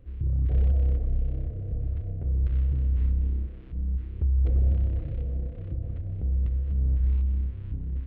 The Plan
This creation is sound background for a scene, it works great with genres such a spy or crime drama. Leaves of feeling of something going down or about to, a plan in the making.
heist, plan, sound-composer